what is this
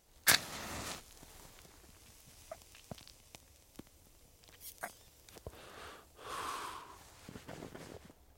Lighting the cigarette in the forest